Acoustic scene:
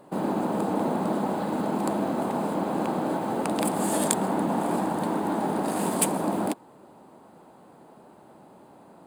car